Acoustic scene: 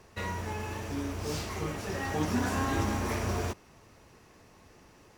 cafe